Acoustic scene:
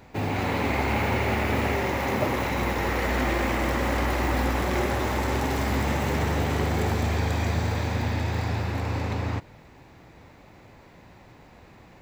street